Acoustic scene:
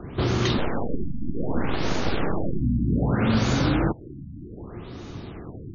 bus